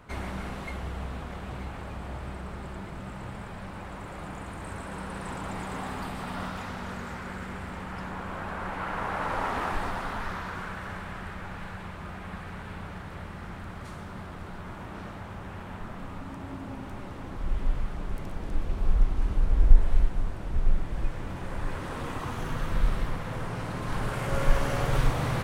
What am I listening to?
Waiting at a red light recorded with laptop and Samson USB microphone.